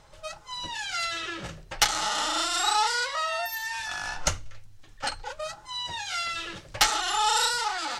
Groaning sound of my basement door